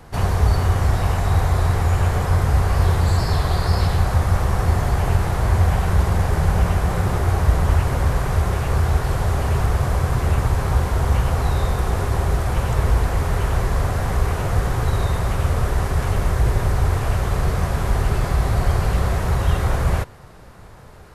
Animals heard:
American Robin, Common Yellowthroat, unidentified bird